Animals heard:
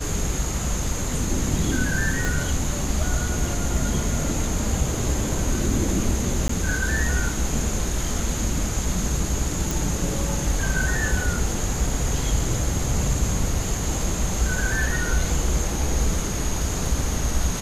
Long-tailed Manakin